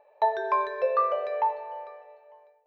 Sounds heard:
ringtone, telephone, alarm